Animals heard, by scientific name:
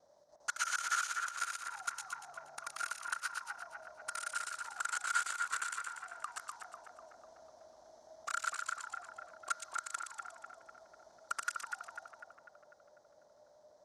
Magicicada cassini